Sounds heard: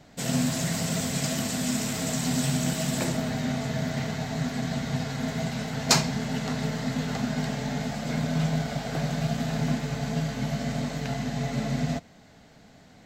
light switch, running water